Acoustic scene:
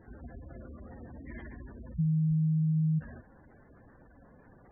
elevator